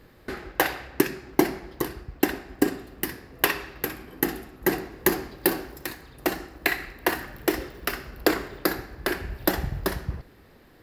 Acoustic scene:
residential area